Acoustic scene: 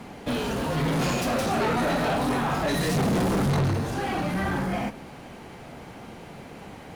restaurant